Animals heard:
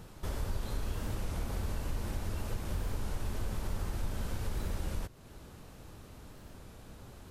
Hermit Thrush